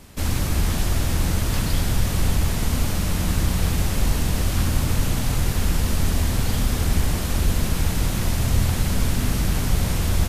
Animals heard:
Yellow-bellied Flycatcher